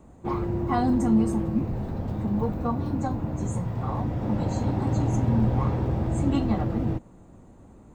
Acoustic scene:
bus